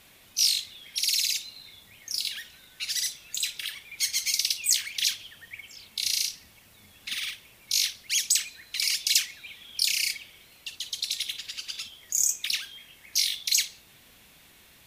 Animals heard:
White-browed Sparrow-Weaver